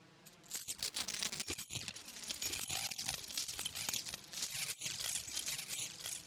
Keys noises recorded with an AKG 414 through Apogee Duet.
keys, key, door, unlock, noises, lock